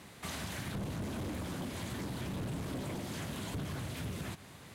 light rain & thunder.
Recorded from the inside of house. Water dropping down